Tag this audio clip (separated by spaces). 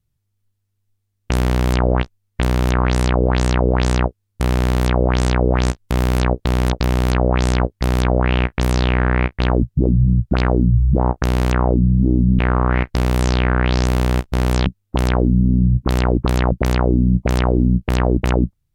analogue Bass MC-202